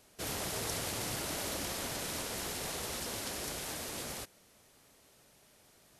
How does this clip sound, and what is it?
TEPC THUNDERCLAP RAIN v1 14082014
Thunder clap during a heavy rain storm in London. Recorded on a Zoom H1 at 9600bps 48Mhz